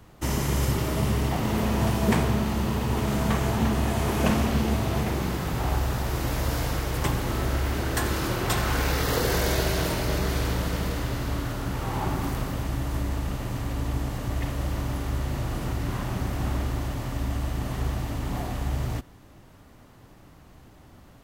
Excavator at work, construction.
20120212
construction, engine, seoul